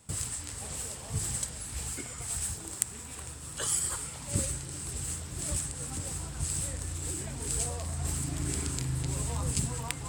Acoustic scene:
residential area